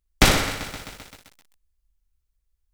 Gun Sound 4
action, effect, gun, horror, sound, sound-effect